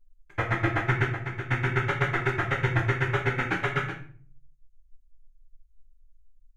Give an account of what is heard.
Sound like blowing through a tube, bottle effect.
congatronics, samples, tribal